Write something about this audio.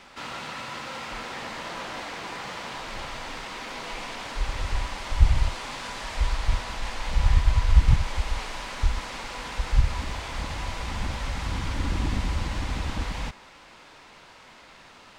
Car Parking Underground
A car parking inside a building lot, with echo from tires screeching as it parks, recorded with Azden Mic.